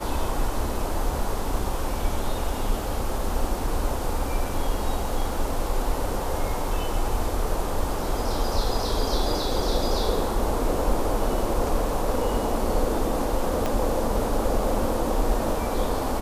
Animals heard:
Hermit Thrush, Ovenbird